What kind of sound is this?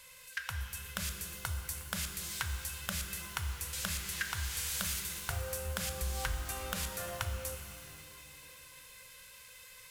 Sea World
My attempt at a short beat. Originally made for a friend. Decided to upload it here as well.